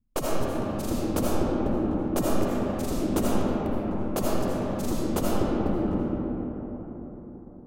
Aerobic Loop -02
A four bar four on the floor electronic drumloop at 120 BPM created with the Aerobic ensemble within Reaktor 5 from Native Instruments. Very danceable, very electro, a bit more lofi than 'aerobic loop -01'. Normalised and mastered using several plugins within Cubase SX.